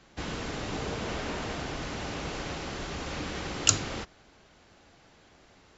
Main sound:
valve